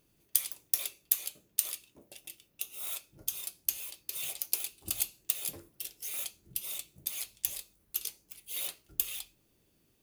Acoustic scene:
kitchen